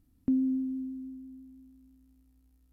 Fm Synth Tone 05